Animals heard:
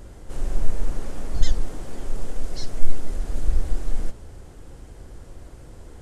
Hawaii Amakihi